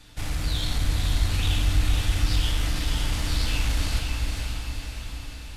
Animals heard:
Red-eyed Vireo